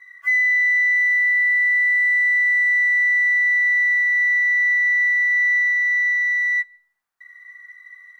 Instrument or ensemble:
flute